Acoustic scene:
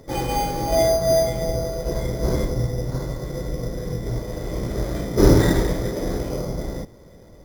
elevator